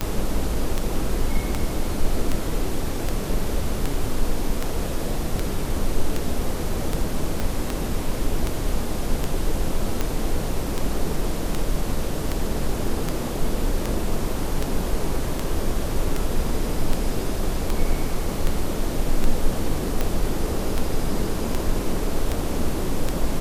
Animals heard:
Blue Jay, Dark-eyed Junco